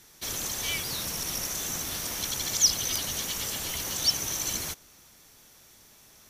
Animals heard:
Blacksmith Lapwing